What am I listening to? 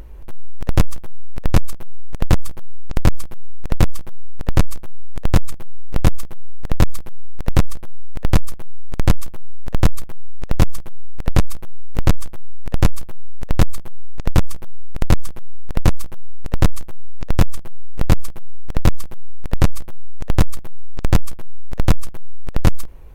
Worlds Most Annoying Noise
This happened when I pulled the mic out of the computer in audacity, this will loop.